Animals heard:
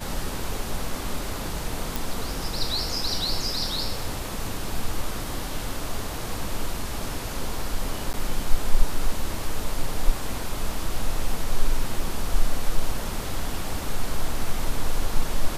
Common Yellowthroat